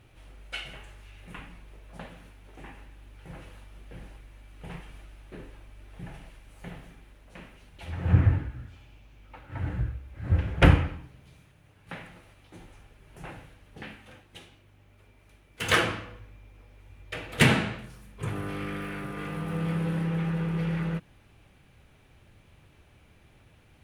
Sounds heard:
footsteps, microwave, wardrobe drawer open close